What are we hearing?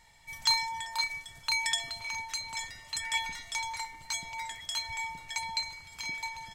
horse's bell
This sound is recorded in the Altai mountains in the parking lot of horses. On the neck of horse bells. It helps to find them.
Used 2-ch surround. Naturally reverberation and delay from mountains!
field-recording, horses, mountains